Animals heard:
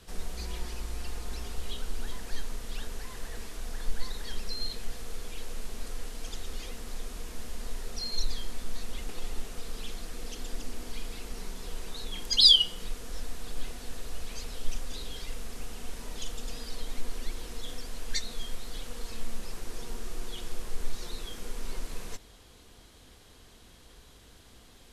California Quail, Hawaii Amakihi, Warbling White-eye